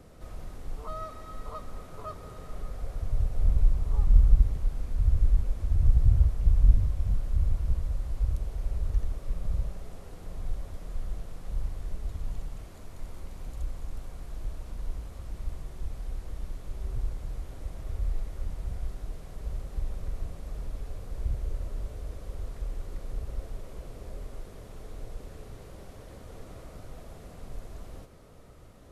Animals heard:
Canada Goose